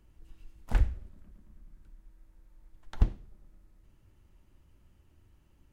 fridge.door
the noise of my fridge being opened and closed. RodeNT4>Felmicbooster>iRiver-H120(Rockbox)/ puerta de rfrigerador que se abre y se cierra